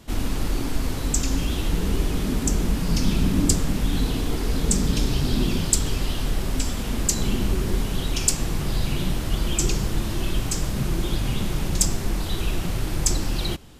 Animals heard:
Ovenbird, Red-eyed Vireo